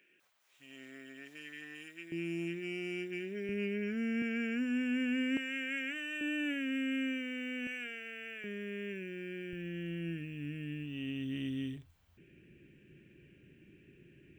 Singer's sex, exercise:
male, scales